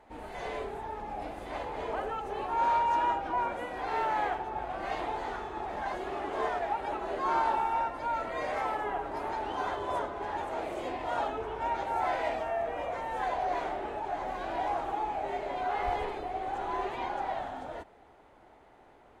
ENTREVISTA-2-T025 Tr5 6
a mob ambient in mexico to commemorate the killed students in 1968... streets, crowd, students, people, mexico, everything in spanish